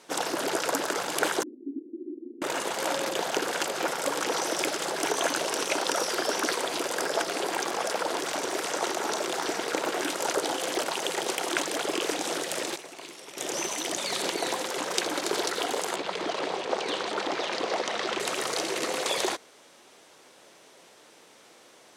20080504.fountain.medium
medium-distance take of water (from a fountain) splashing. Swiftts and parrots screeching in background. Shure WL183 pair into Fel preamp, Edirol R09 recorder
ambiance, field-recording, fountain, park, water